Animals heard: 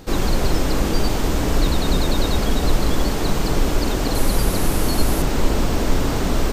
Winter Wren